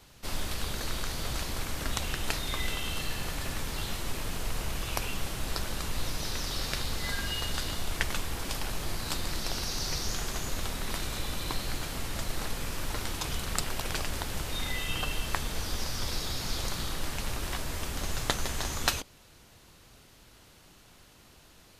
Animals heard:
Black-and-white Warbler, Black-throated Blue Warbler, Chestnut-sided Warbler, Ovenbird, Red-eyed Vireo, Wood Thrush